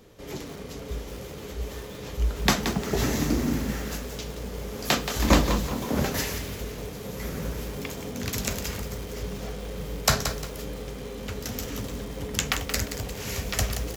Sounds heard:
footsteps, keyboard typing